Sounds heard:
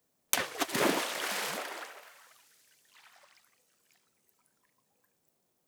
splash and splatter, liquid